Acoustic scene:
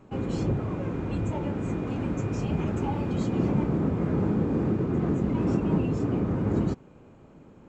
subway